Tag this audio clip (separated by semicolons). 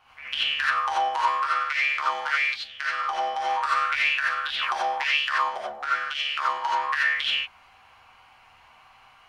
boing; bounce; doing; funny; harp; jaw; silly; twang